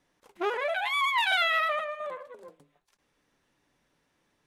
A wailing sound from the alto sax.
event, howie, sax, smith, wail